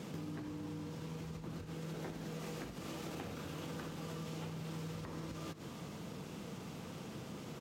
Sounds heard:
footsteps, microwave, running water